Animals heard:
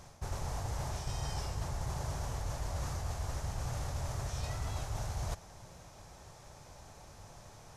Gray Catbird